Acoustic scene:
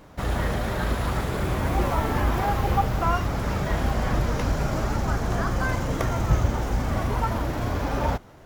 residential area